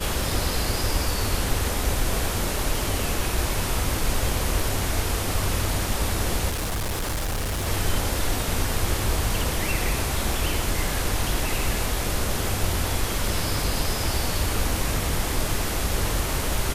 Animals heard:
Black-headed Grosbeak, Orange-crowned Warbler